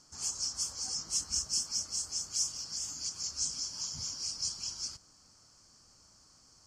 Cicadas summer song on pines.
Greece, Cicadas, heat, hot, summer